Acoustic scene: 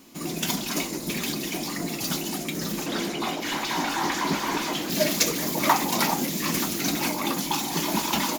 kitchen